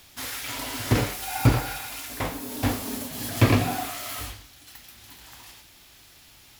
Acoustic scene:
kitchen